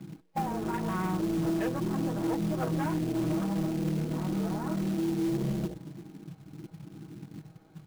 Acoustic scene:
restaurant